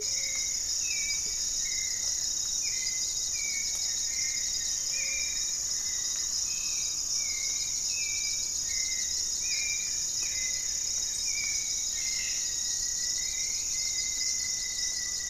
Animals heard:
Cobalt-winged Parakeet, Goeldi's Antbird, Gray-fronted Dove, Hauxwell's Thrush, Rufous-fronted Antthrush, Thrush-like Wren